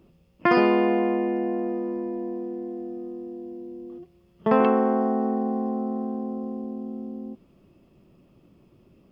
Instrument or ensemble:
electric guitar